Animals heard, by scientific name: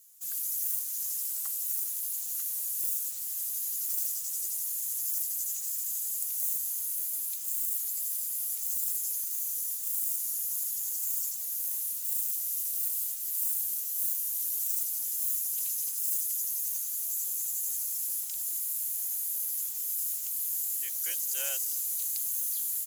Euchorthippus declivus